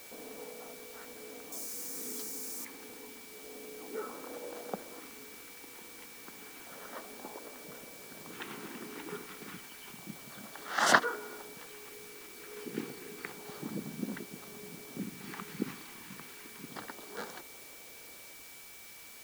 Mysound gwaetoy bird&dog
Recordings made on a sound walk near Lake Geneva
Switzerland, nature, TCR